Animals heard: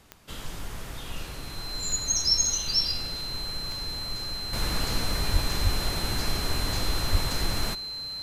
Brown Creeper, Red-eyed Vireo